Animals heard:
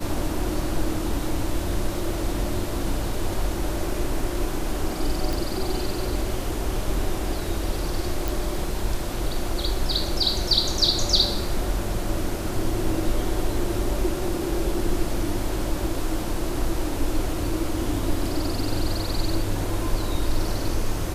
Black-throated Blue Warbler, Ovenbird, Pine Warbler